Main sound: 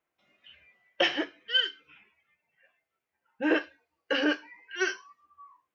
throat clearing